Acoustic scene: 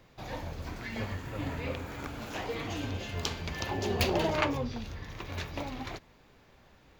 elevator